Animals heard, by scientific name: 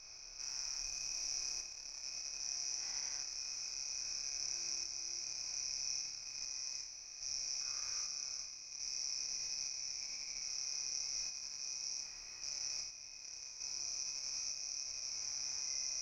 Svercus palmetorum